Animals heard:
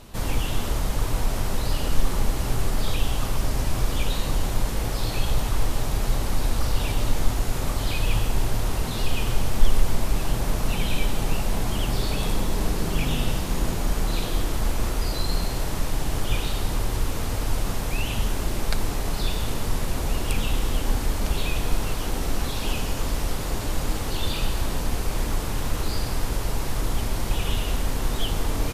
Red-eyed Vireo, Scarlet Tanager